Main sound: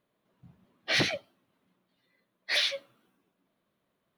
sneeze